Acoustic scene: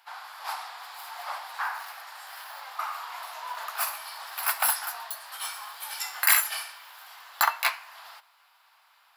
restaurant